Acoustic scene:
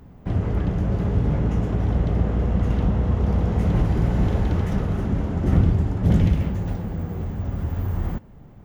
bus